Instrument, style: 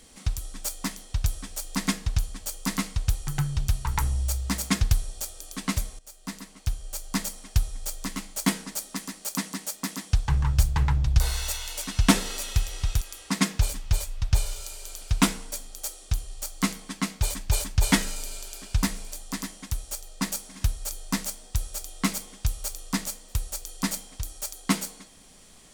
drum kit, jazz